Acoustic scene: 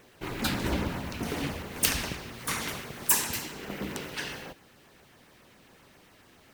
elevator